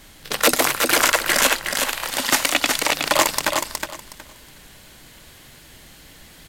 Ice 7
Derived From a Wildtrack whilst recording some ambiences
BREAK, cold, crack, effect, field-recording, foot, footstep, freeze, frost, frozen, ice, snow, sound, step, walk, winter